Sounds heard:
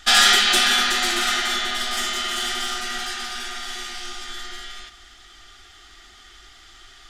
crash cymbal, cymbal, percussion, musical instrument, music